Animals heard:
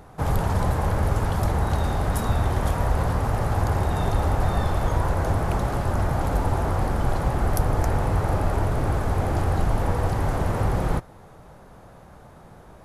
Blue Jay